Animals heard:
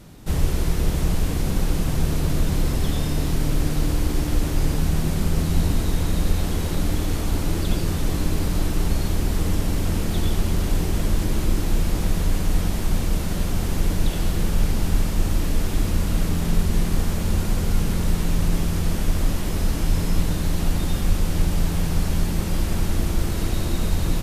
Black-throated Green Warbler, Blue-headed Vireo, Winter Wren